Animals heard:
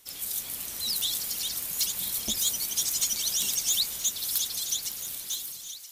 Mariqua Sunbird